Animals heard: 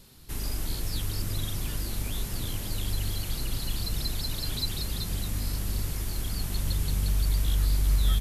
Eurasian Skylark, Hawaii Amakihi